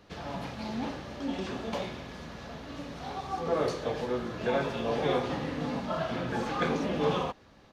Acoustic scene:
cafe